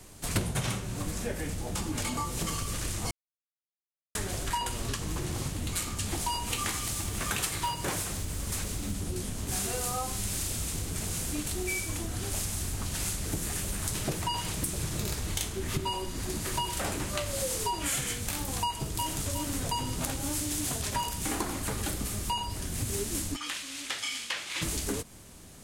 Supermarket inside
This sound was recorded inside a supermarket, next to the cashbox. The environment includes the sounds of people working and people buying.
footsteps, cashbox, bags, people, voices